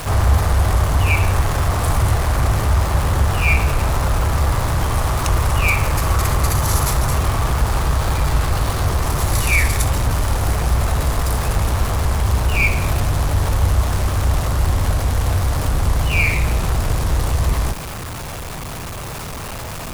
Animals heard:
Veery